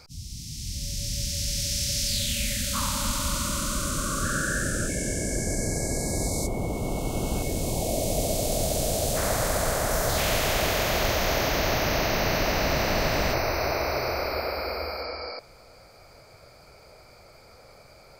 nostalgic sci-fi
This spectrogram was filled with cones and large gradiented spots which gave a nostalgic effect that people will notice if they've watched Star Trek.